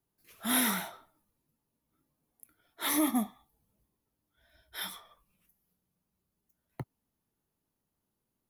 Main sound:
sigh